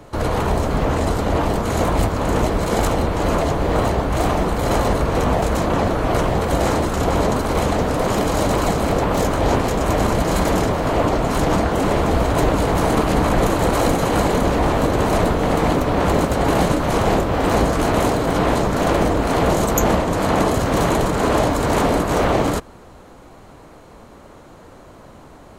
A small rusty electric windmill turning rapidly in the breeze with lots of squeaking and rattling.
Breeze, Electric, Machinery, Mechanical, Metal, Motor, Outdoors, Rattle, Squeaking